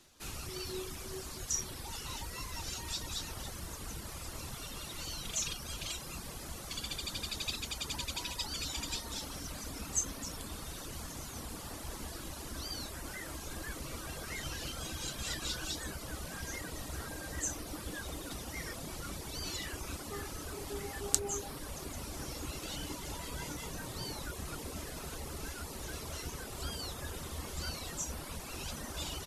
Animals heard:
Crimson-fronted Parakeet, Great Kiskadee, Hoffmann's Woodpecker, Rufous-naped Wren